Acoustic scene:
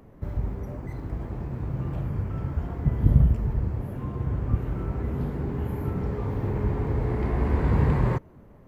street